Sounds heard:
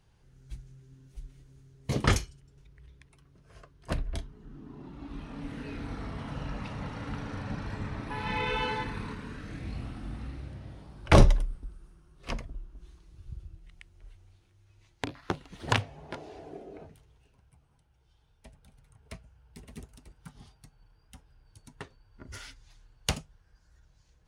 footsteps, keyboard typing, window open close